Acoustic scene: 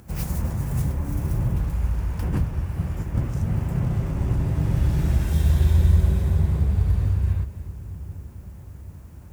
bus